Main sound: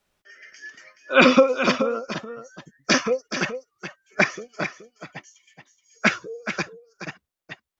cough